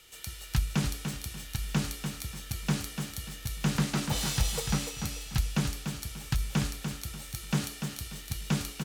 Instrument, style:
drum kit, jazz